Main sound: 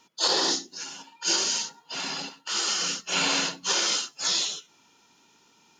sniff